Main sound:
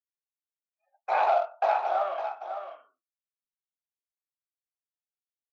throat clearing